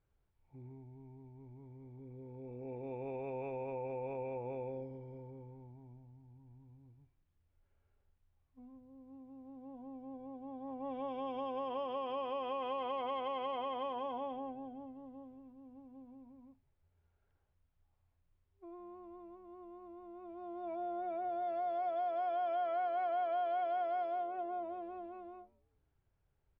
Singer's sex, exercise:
male, long tones